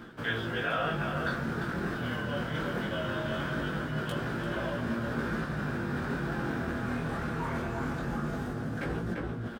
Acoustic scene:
subway